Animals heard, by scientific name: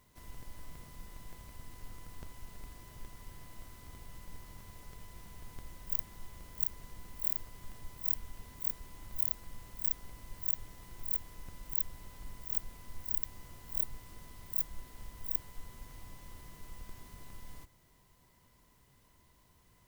Metrioptera saussuriana